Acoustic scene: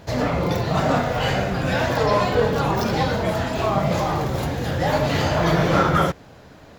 restaurant